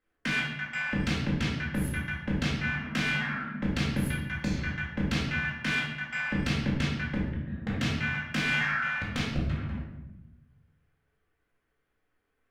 abstract-electrofunkbreakbeats 089bpm-cosmos
this pack contain some electrofunk breakbeats sequenced with various drum machines, further processing in editor, tempo (labeled with the file-name) range from 70 to 178 bpm. (acidized wave files)
abstract, beat, breakbeats, dance, distorsion, downbeat, downtempo, drum, drum-machine, electro, elektro, experiment, filter, funk, hard, heavy, loop, percussion, phad, reverb, rhytyhm, slow, soundesign, syncopate, techno